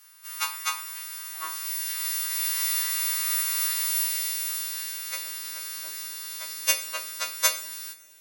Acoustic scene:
kitchen